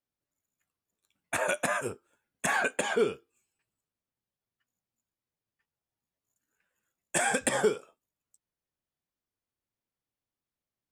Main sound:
cough